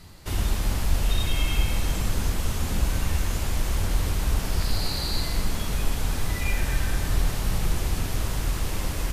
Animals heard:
Pine Warbler, Wood Thrush